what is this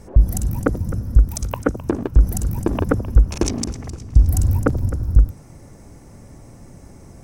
This is just the rhythmic part of this sound:
provided here separately in case anyone wants to use it or process it further.
All sounds heard on this loop are processed versions of these sounds:
The loop was assembled from 2 different smaller loops and processed further with a combination of filtered delays, granular processing and reverb.